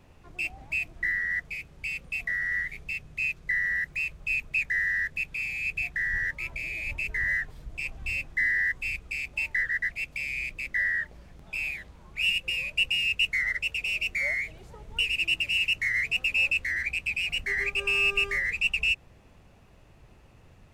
ambi - whistle
Whistle used in carnaval processions and some samba dances.
Rio, whistle, de